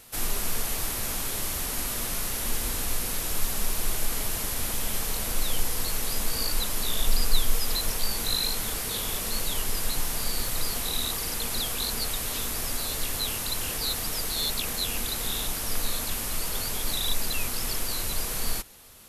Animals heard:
Eurasian Skylark